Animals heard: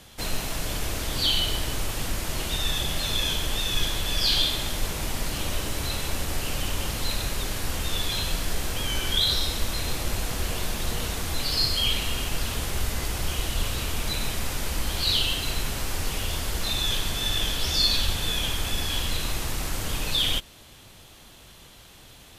Blue Jay, Blue-headed Vireo